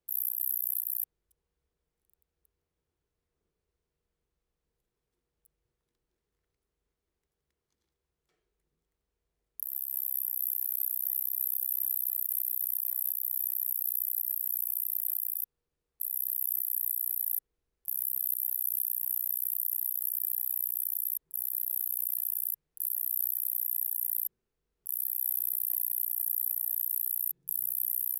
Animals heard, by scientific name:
Tettigonia longispina